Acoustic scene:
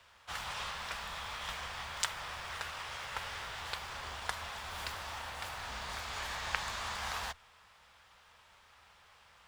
residential area